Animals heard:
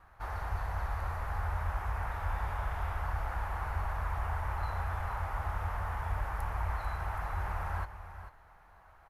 unidentified bird